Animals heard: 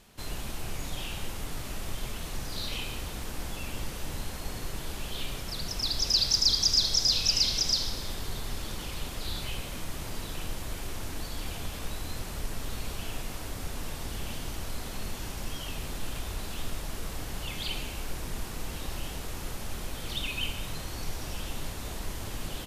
Eastern Wood pewee, Ovenbird, Red-eyed Vireo